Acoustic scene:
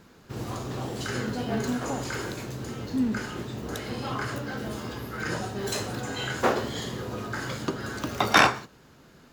restaurant